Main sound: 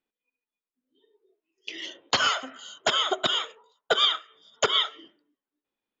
cough